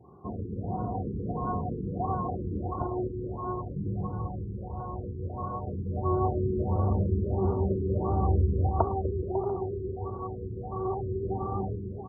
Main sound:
mosquito